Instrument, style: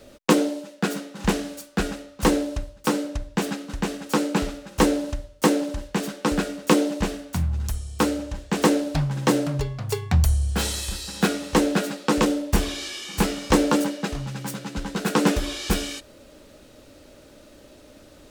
drum kit, neworleans